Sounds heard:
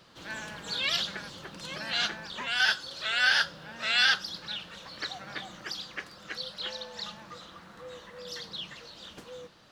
fowl, livestock and farm animals and working animals, animal